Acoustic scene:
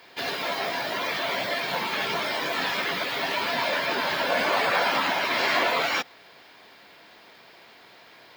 park